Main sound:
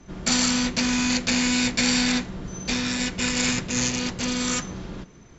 slide rail